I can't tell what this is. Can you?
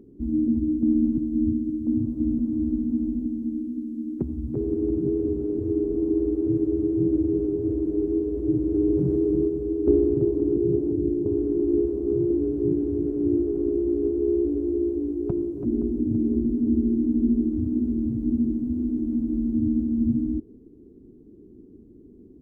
Sonaresque background theme
atmospheric, background, signal, sonar